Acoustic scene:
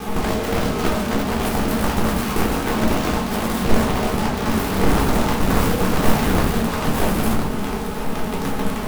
park